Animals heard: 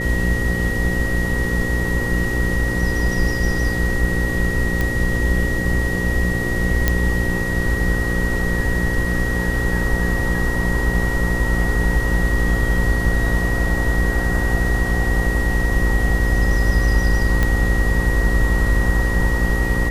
Hermit Thrush, Yellow-rumped Warbler